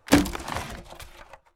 Barrel Break 3
Breaking a single wooden barrel.
barrel, break, wood